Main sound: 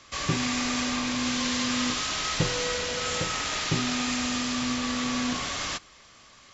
slide rail